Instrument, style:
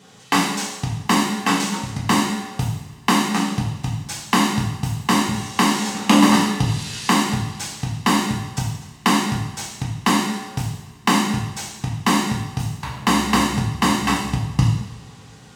drum kit, rock